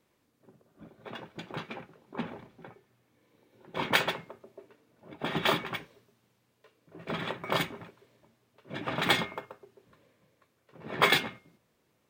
Table, plates, and cup and carafe shaking. Could be used for being knocked into or someone grabbing the table.